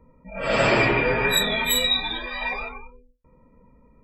Guitar slide breathing